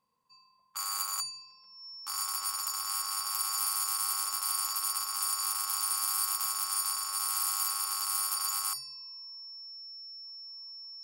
An old doorbell ringing, close perspective. Recorded in an apartment, close to the doorbell, with Zoom H4n Pro.